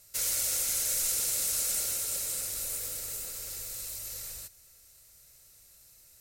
Water evaporating once dropped onto a hot pan - take 6.